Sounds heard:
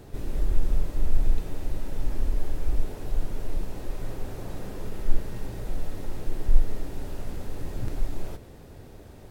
thunder, thunderstorm